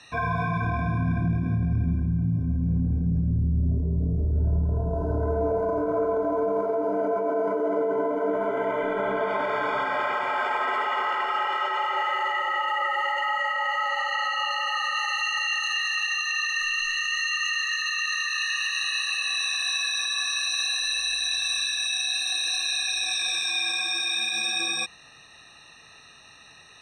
P4+P5 in 37.5 Hz (ambience)
feedback loop going through an improperly connected electrostatic mic, delays, pitch shifters (to justly tuned perfect fourths and perfect fifths), and reverb
ambience, ambient, atmospheric, evolving, feedback, loop